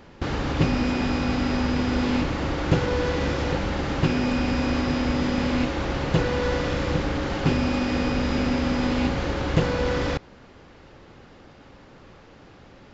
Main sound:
slide rail